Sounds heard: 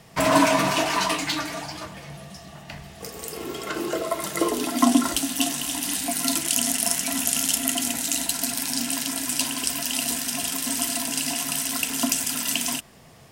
running water, toilet flushing